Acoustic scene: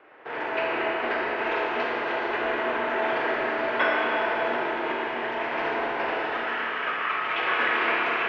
kitchen